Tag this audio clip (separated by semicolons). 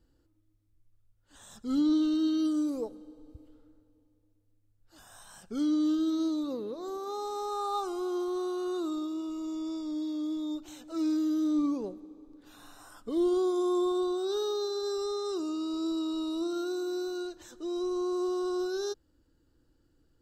male; poetry; vocal; voice